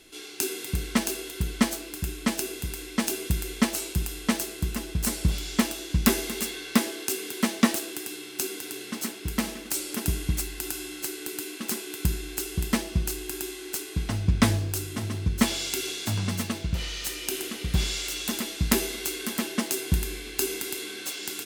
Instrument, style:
drum kit, jazz